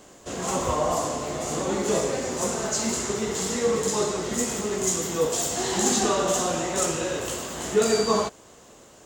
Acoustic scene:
subway station